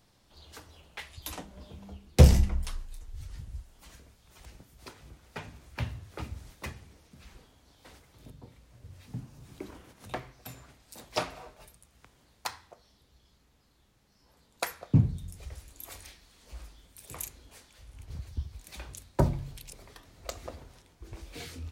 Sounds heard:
door open close, footsteps, keychain